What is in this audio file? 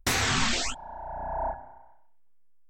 From a collection of sounds created for a demo video game assignment.
Created with Ableton Live 9
Absynth
Recording:Zoom H4N Digital Recorder
Bogotá - Colombia